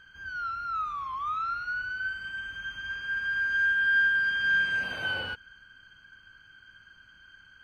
Emergency Ambulance Pass
An ambulance siren passing from left to right.
Ambulance, Alarm, Siren, Emergency